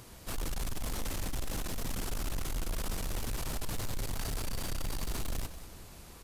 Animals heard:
Black-throated Green Warbler